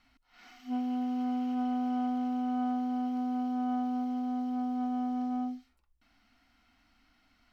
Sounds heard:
wind instrument and woodwind instrument, musical instrument, music